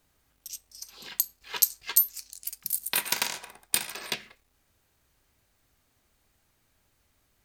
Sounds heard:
coin (dropping), domestic sounds and home sounds